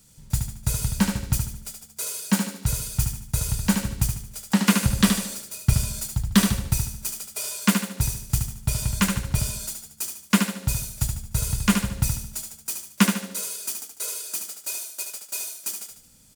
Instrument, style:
drum kit, hiphop